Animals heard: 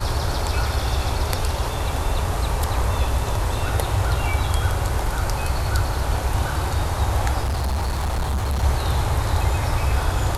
American Crow, Northern Cardinal, Red-winged Blackbird, Swamp Sparrow, Wood Thrush